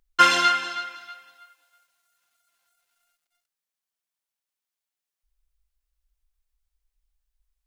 Generic unspecific arftificial sound effect that can be used in games to indicate something was achieved or a message with good news happened
game, achievement, effect